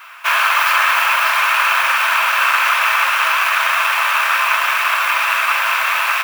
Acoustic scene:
kitchen